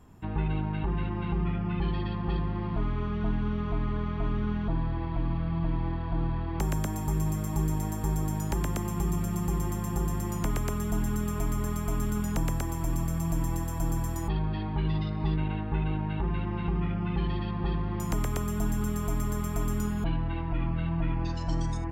SNAKE IN DA GRASS
This is part of the Electro Experimental. Calming I think.
- recorded and developed August 2016. I hope you enjoy.